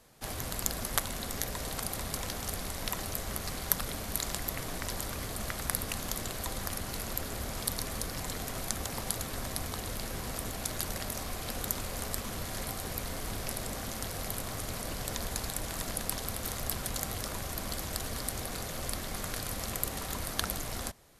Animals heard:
Wood Duck